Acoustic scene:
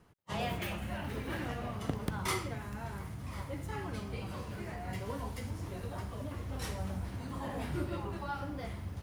restaurant